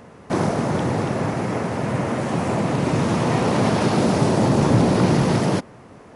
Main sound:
waves